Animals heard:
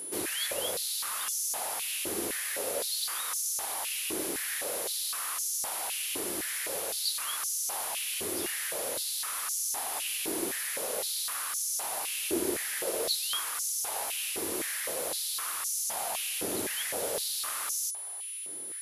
Hawaii Amakihi, House Finch